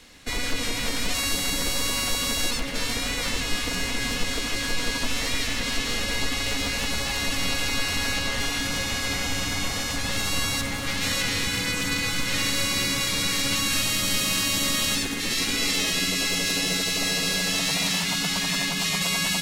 Zurla drone wall of sound
A wall of sound, quite noisy drone - almost an electro-acoustical composition but I consider it merely a raw source material for further composition and modulation. It is constructed of Macedonian and Greek zurna samples, synth noises and audio manipulations.
ambiental, audio-design, drone, electro-acoustic, experimental, noise, synth, wall-of-sound, zurla, zurna